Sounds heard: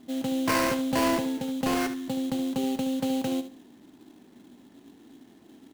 electric guitar, guitar, plucked string instrument, musical instrument, music